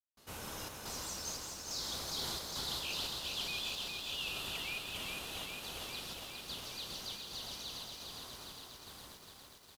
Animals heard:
American Robin, Black-capped Chickadee, Black-throated Green Warbler, Chestnut-sided Warbler, Ovenbird, Scarlet Tanager